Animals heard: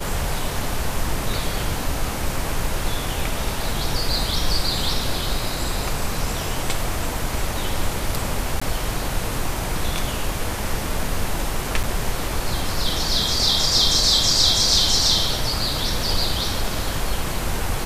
Blue-headed Vireo, Common Yellowthroat, Ovenbird, Winter Wren